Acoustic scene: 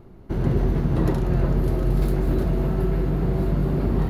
subway